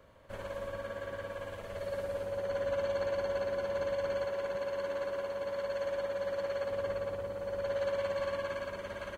Japan Matsudo Hotel Room Noisy Air Vent
In Matsudo, Japan, the air ventilation of my hotel room made a strange noise for a while.
Recorded with Zoom H2n in MS-Stereo.
Japan, ac, air-conditioner, air-exhaust, airconditioner, exhaust, machine, noise, range-hood, sucking, vent, ventilator